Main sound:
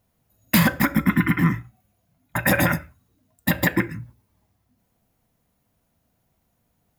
throat clearing